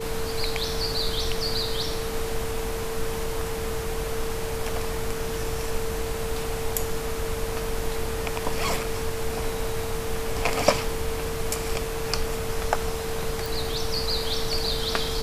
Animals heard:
Common Yellowthroat